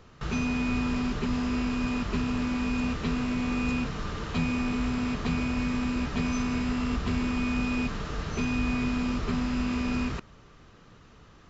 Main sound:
slide rail